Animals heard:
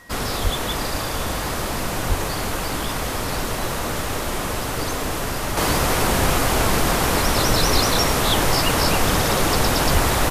Dusky Flycatcher, Fox Sparrow, MacGillivray's Warbler